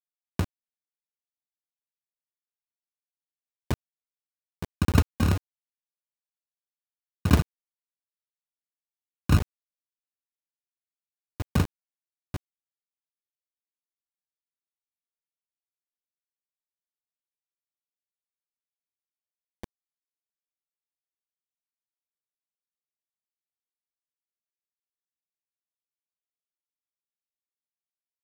Contact Stair Creak 2
Creaks and groans. Muffled with a bit of crunch from microphones
Microphone: 2 x cDucer contact mic's in stereo